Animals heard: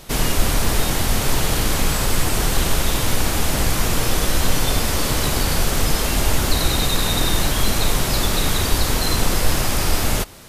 Golden-crowned Kinglet, Winter Wren